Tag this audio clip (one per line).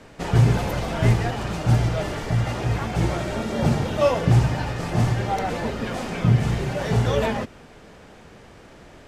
street
bagpipes
band